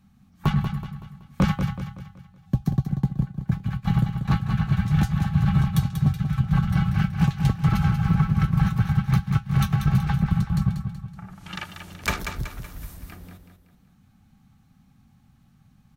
INSIDE BUCKET
This is a record inside a bucket with hands patting on the outside to mimic a thunderstorm.
bucket, chamber, drumming, drums, hollow, storm, thunder